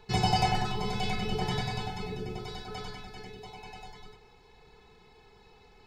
strings, fork, vibration